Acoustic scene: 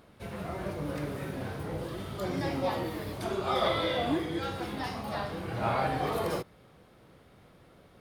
restaurant